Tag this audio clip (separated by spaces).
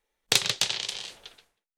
misc noise dice ambient